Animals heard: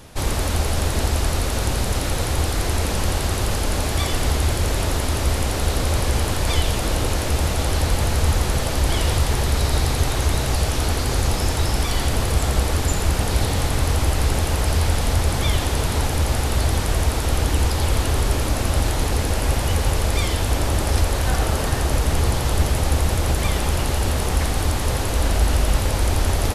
Yellow-bellied Sapsucker